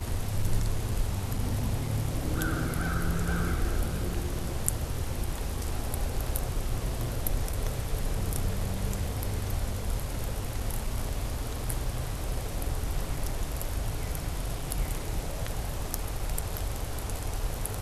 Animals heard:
American Crow